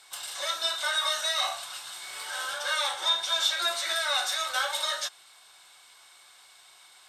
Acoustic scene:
crowded indoor